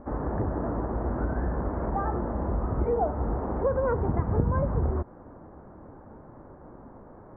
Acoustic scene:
residential area